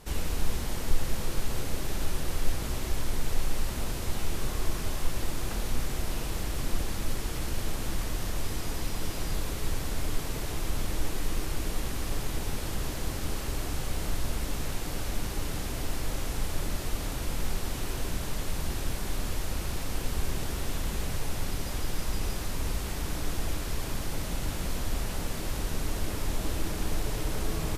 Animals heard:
Yellow-rumped Warbler